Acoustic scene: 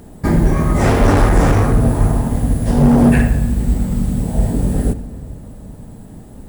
elevator